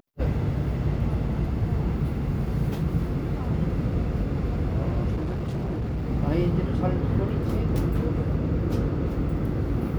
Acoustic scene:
subway